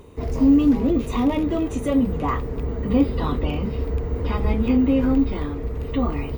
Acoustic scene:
bus